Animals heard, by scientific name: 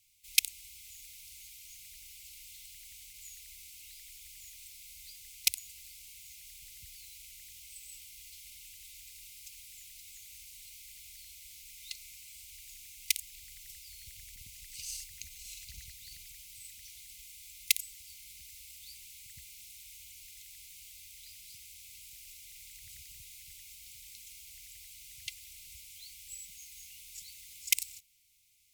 Poecilimon jonicus